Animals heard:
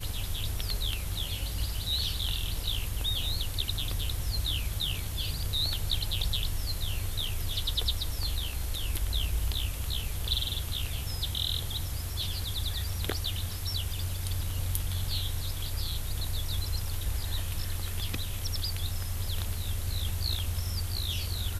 Eurasian Skylark